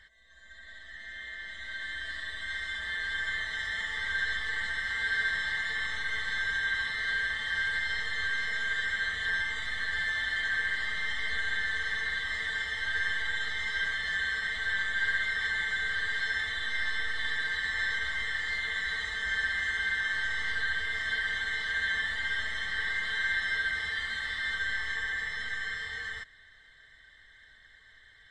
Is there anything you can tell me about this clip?
High Drone
A creepy, urgent droning/ringing.
space, ominous, future, sci-fi, dark, tone, creepy, drone, ring, tritone, atmosphere